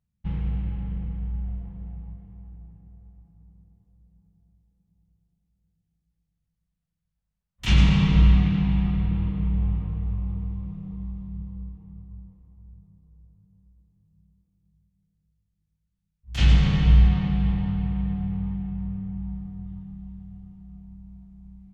various metal impact sounds I recorded in a playground using piezo mics, with added reverb.
Piezo-> Piezo buffer-> Sony PCM M10.